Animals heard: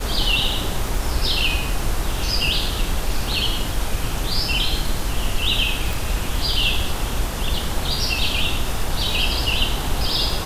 Black-throated Green Warbler, Red-eyed Vireo